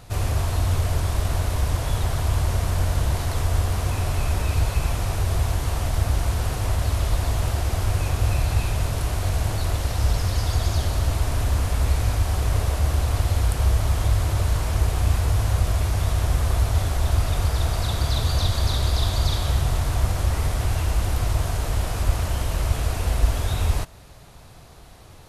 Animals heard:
Chestnut-sided Warbler, Ovenbird, Tufted Titmouse